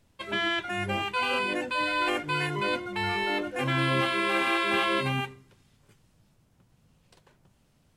This is a very old and particular music instrument named"organillo" playing a Foxtrot tune.